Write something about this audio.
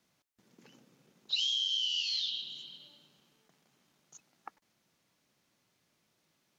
High pitch gym whistle.
Loud, Gym, Whistle, Sound, Foley